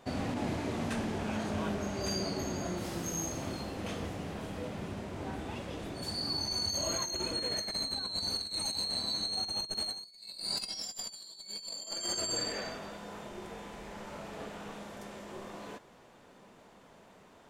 Victoria St tube station announce and Mind the Gap
General Ambience at London's Victoria Street Station tube (tunnel with narrow ceiling), medium crowded, walla. Two announcements: female voice about closed stations and security, male voice "mind the gap" (slightly distorted) Train comming and leaving squeaky. Recorded with Zoom H4 on-board mikes